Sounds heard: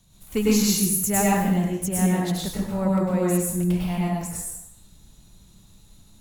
female speech and woman speaking, speech, human voice